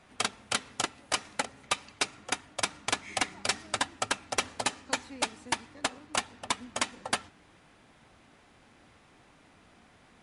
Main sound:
doorbell